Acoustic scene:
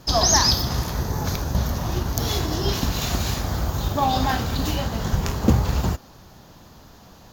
park